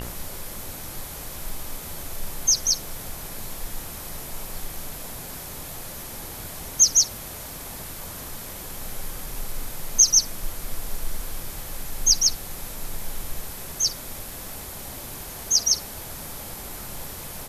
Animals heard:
American Pipit